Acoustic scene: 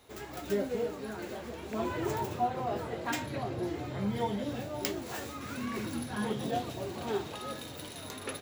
park